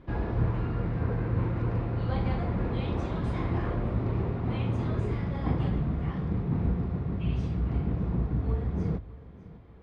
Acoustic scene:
subway